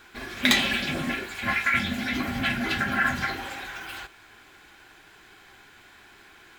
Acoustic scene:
restroom